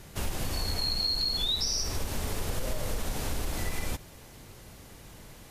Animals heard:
Black-throated Green Warbler, Hermit Thrush, Mourning Dove